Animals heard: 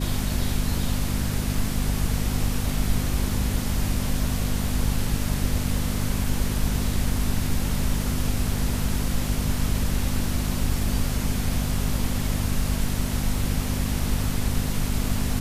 Ovenbird